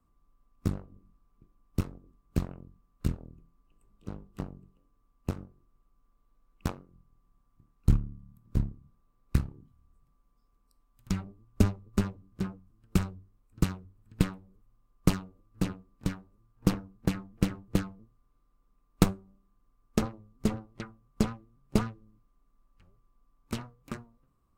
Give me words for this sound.
Elastic Pings 002
A weird sound i made with some elastic bands.
elastic, ping